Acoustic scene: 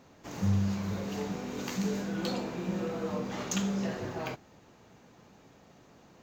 restaurant